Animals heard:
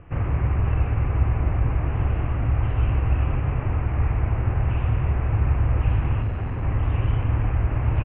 Red-eyed Vireo